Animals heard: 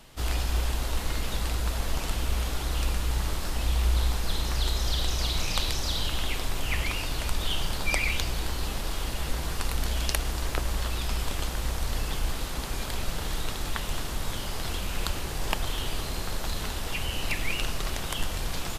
Ovenbird, Scarlet Tanager